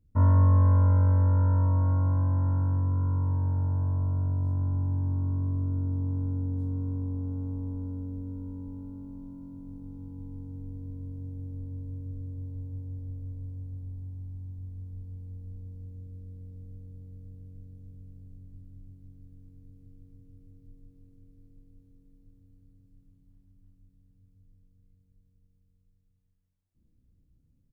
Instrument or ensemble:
grand piano